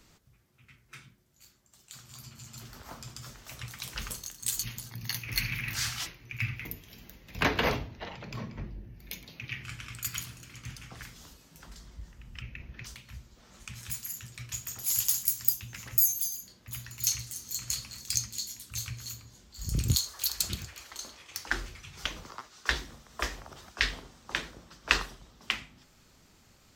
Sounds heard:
footsteps, keyboard typing, keychain, window open close